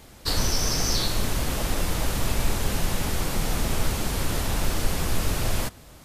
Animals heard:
Northern Parula